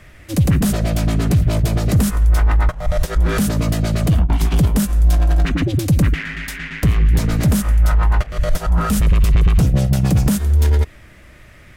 Bloodburner (loop 3)
dubstep, house, limiter, Fruity-Loops, compression, hat, reverb, perc, kick, fx, synth, bass, electronic, snare